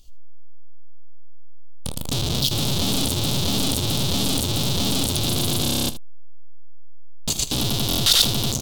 glitch farm # 004
something for glitch artists to take bits and pieces of
created by mangling a sample in Reaper's JS scripting language